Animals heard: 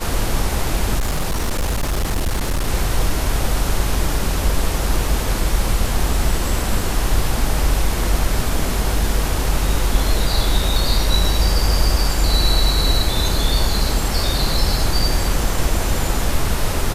Winter Wren